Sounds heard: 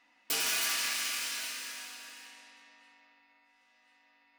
hi-hat, cymbal, percussion, musical instrument, music